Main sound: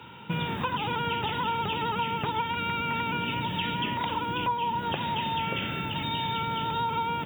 mosquito